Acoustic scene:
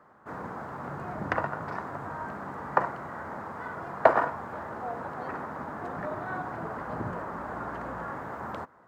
residential area